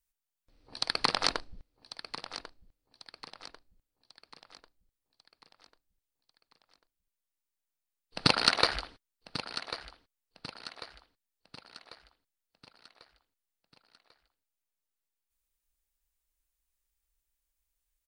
close mic, crackling wrapping paper
bone, horror, crackling